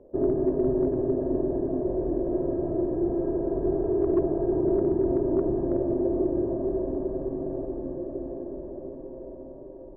Drone created by convoluting an artillery gunshot with some weird impulse responses.